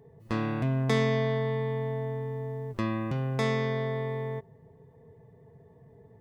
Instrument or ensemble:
acoustic guitar